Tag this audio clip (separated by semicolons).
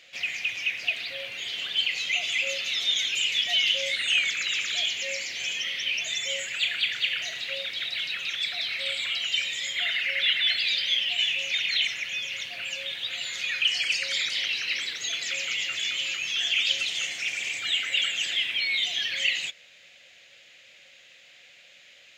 ambiance; field-recording; nature; spring